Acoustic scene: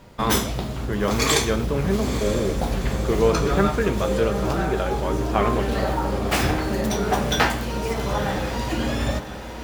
restaurant